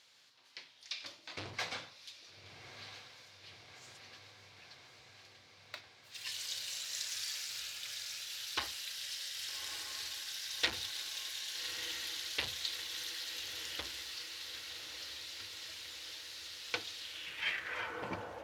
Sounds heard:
door open close, footsteps, running water, wardrobe drawer open close